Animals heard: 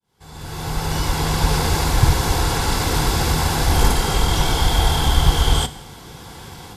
Cedar Waxwing, Gray Catbird